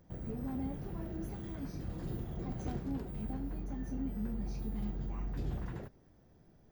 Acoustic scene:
bus